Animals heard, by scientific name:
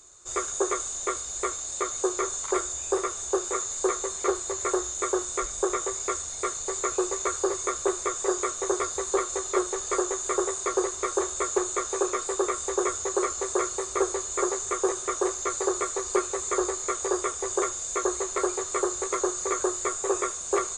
Boana faber